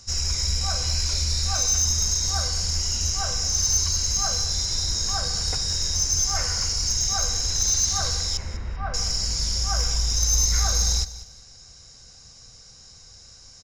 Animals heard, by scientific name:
Physalaemus cuvieri